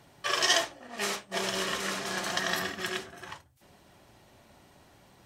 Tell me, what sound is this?
METAL SFX & FOLEY, Long Screeching metal scrapes on stone
Some metal based sounds that we have recorded in the Digital Mixes studio in North Thailand that we are preparing for our sound database but thought we would share them with everyone. Hope you like them and find them useful.
Alex, Boyesen, Digital, Ed, long, METAL, Mixes, scrapes, screeching, Sheffield, stone